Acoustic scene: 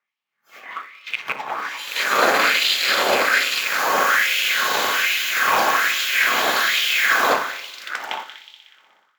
restroom